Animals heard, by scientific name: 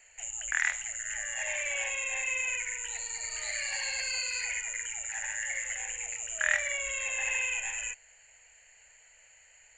Elachistocleis matogrosso, Leptodactylus podicipinus, Physalaemus albonotatus, Physalaemus cuvieri, Pithecopus azureus, Rhinella scitula